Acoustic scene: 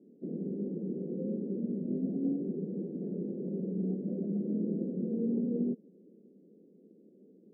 subway